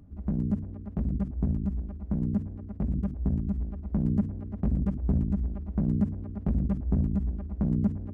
motion delay sound 4
sound crested in ableton with motion delay effect.